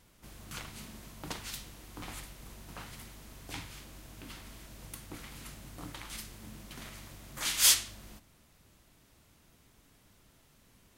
Walking on a tiled floor, lots of footscuffling.